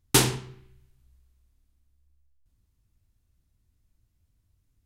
i just recorded some IRs of different rooms of my appartement with a sine sweep and that tool of voxengo